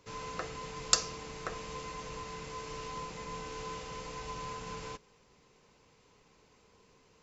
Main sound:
valve